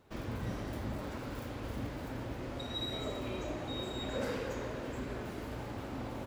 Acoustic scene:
subway station